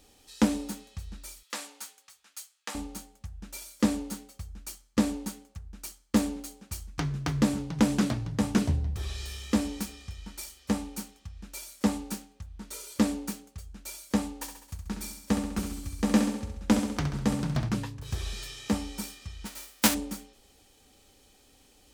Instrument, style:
drum kit, soul